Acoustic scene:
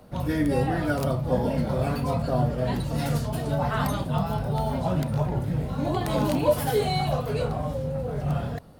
restaurant